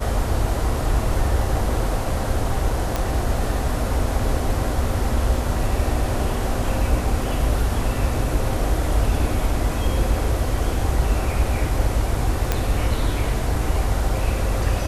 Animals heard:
American Robin